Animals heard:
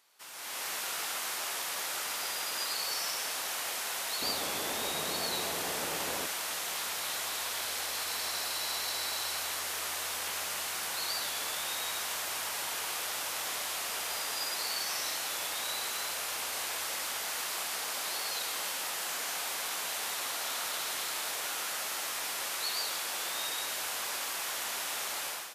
Black-throated Green Warbler, Eastern Wood pewee, Pine Warbler